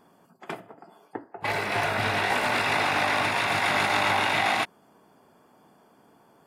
making juice (foreground)
Sound of someone making orange juice. He uses an electric juicer. He is in the open kitchen. This sound has been recorded with a zoom recorder and it has been retouched eliminating background noise and it has been recorded right next to the machine.
fruit, orange